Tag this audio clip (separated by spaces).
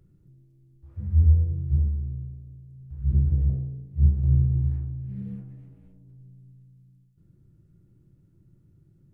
framedrum squeaking